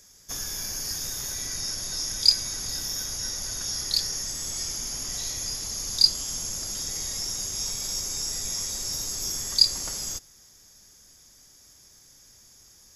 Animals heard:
Amazonian Motmot, Black-faced Antthrush, Blue-crowned Trogon, Hauxwell's Thrush, Long-billed Woodcreeper